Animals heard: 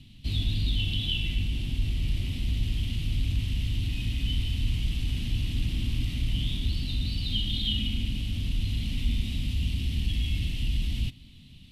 Veery